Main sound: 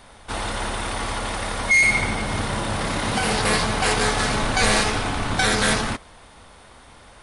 horn honk